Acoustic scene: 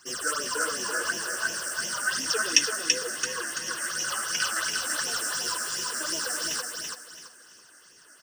restaurant